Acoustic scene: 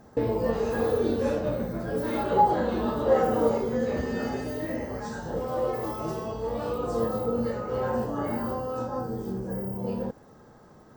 crowded indoor